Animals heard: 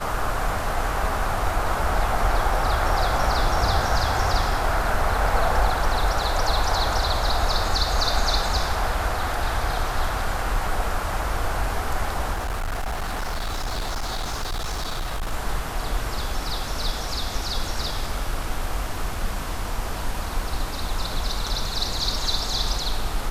Ovenbird